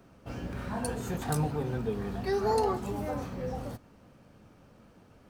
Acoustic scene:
restaurant